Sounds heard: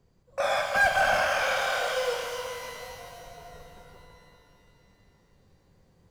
chicken and rooster, fowl, livestock and farm animals and working animals, animal